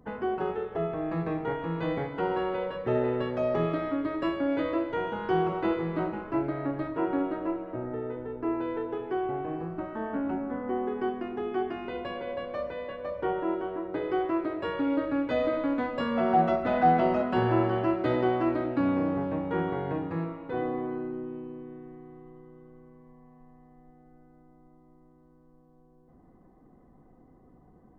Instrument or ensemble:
solo piano